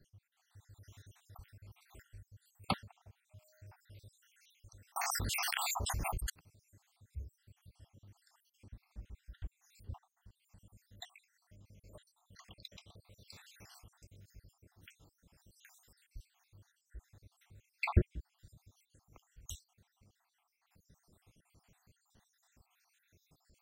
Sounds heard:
footsteps, light switch, wardrobe drawer open close